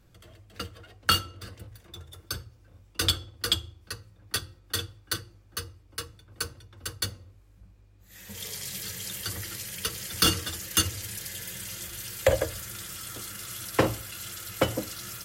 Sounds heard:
cutlery dishes, running water